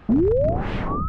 delaveaud bettina 2012 13 son2
Made using Audacity only :
Generate white noise
Apply a plugin : phaser
- phases : 17
- original/modifié : 128
- fréquence LFO (Hz) : 0.1
- phase de départ LFO (deg.) : 0
- profondeur : 100
- retour (%) : 60
Fade out at 2.10s
Amplification of 2dB at 0.30s, 1.00s and at 1.70s.
Apply a plugin : compresseur
- seuil : -48dB
- niveau de bruit : -40 dB
- ratio : 2:1
- attaque : 0.2
- relâchement : 1.0s
• Typologie : Continu varié (V)
• Morphologie :
- Masse : son seul
- Timbre harmonique : vaporeux et futuriste
- Grain : grain fin et rugueux
- Allure : stable, pas de vibrato rapproché, pas de chevrotement, mais des ondulations légères
- Attaque : l'attaque est graduelle
- Profil mélodique : variations serpentines
air-blast, spacecraft, field-recording